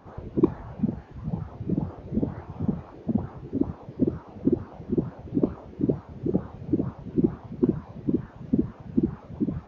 Baby Fetal Dobbler02
Baby fetal heart monitor II
Recorded on 8 months using dobbler baby fetal "microphone". Authentic sound, no processing done.